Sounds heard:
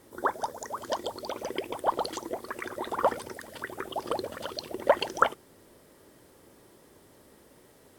liquid